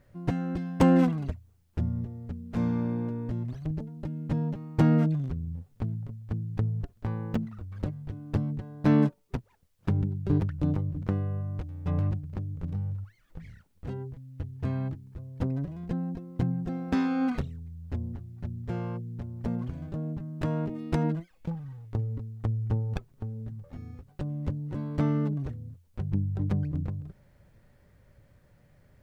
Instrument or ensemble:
acoustic guitar